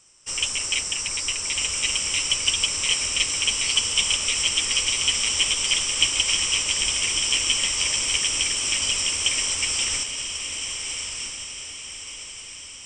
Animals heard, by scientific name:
Sphaenorhynchus surdus